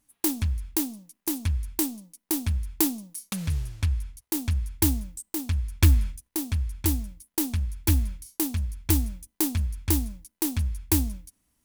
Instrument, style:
drum kit, latin